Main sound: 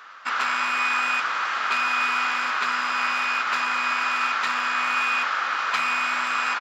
slide rail